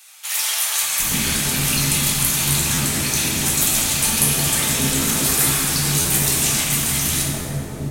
water run from tap faucet into large metal sink roomy
faucet, from, into, large, metal, run, sink, tap, water